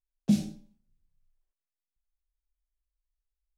Fat Snare of GOD high tune 018
Fatter version of the snare. This is a mix of various snares. Type of sample: Realistic
drum, fat, god, high, realistic, snare, tune